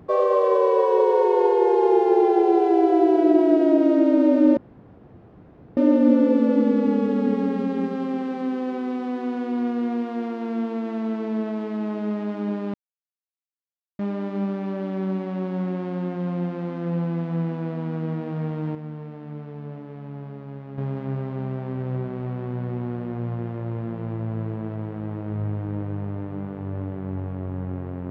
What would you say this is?
This is a really fast Synth of a Sentry Defender and a Thunderbolt 1000T both in 30 second alert. This is my first try at a Sentry Defender so please dont post negative comments. Soon there will be an outburst of Synths as i haven't filled requests in a while.
-Siren Boy
-MSS & More Team